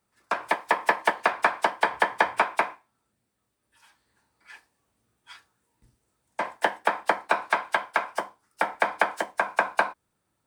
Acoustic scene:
kitchen